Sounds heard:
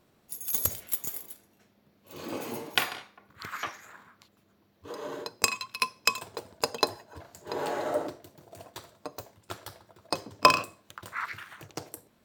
cutlery dishes, footsteps, keyboard typing, keychain